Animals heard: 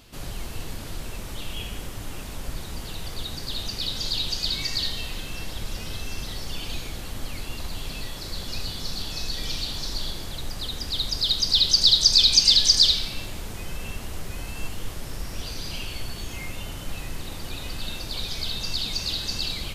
American Robin, Black-throated Green Warbler, Ovenbird, Red-breasted Nuthatch, Red-eyed Vireo, Wood Thrush